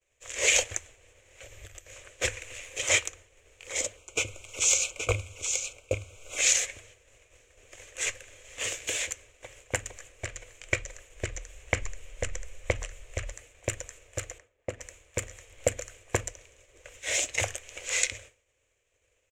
soil 17b boots shuffle tap
Shuffling on soil: boots. Recorded with a ZOOM H2 in a basement of a house: a wooden container placed on a carpet filled with soil. Normalized with Audacity.